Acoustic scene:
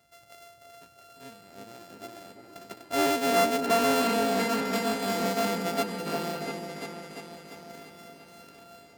park